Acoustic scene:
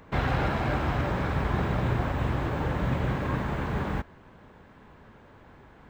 residential area